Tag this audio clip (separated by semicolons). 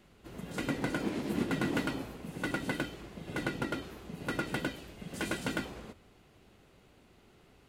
crossing; environmental-sounds-research; field; industrial; rail; train